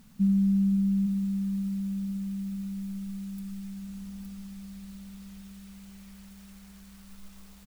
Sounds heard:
piano, keyboard (musical), musical instrument, music